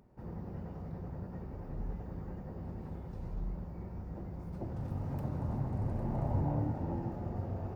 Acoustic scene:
bus